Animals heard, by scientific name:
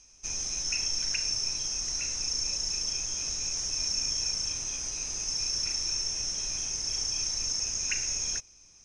Leptodactylus podicipinus